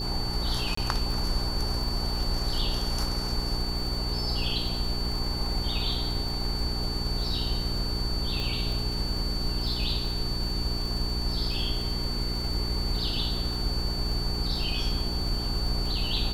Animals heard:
Eastern Wood pewee, Red-eyed Vireo